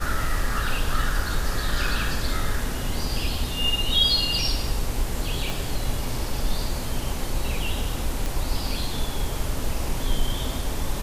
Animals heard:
American Crow, Black-throated Blue Warbler, Eastern Wood pewee, Hermit Thrush, Ovenbird, Red-eyed Vireo